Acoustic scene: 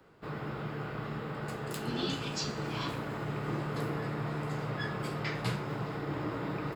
elevator